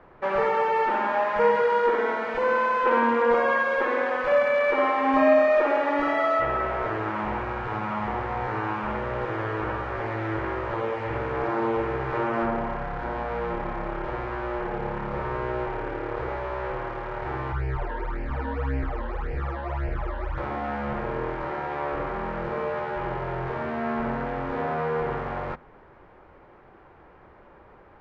VCS3 Sound 7
Sounds made with the legendary VCS3 synthesizer in the Lindblad Studio at Gothenborg Academy of Music and Drama, 2011.11.06.
The sound has a 1960s science fiction character.